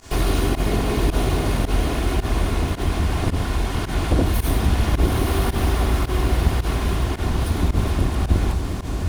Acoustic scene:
street